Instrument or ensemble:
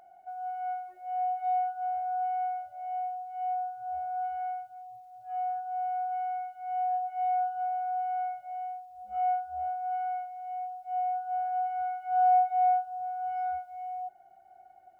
wine glasses